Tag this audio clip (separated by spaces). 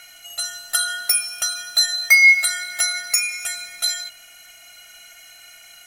bell clarion loop ring telephone